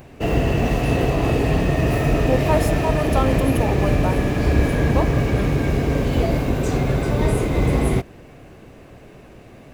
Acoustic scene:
subway